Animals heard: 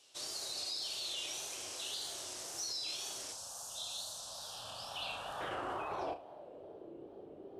Red-eyed Vireo, Veery